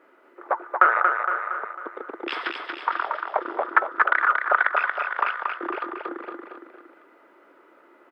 sounds with my mouth like an alien after the edition with Logic